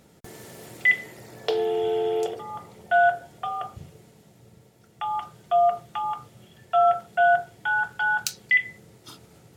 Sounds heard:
telephone, alarm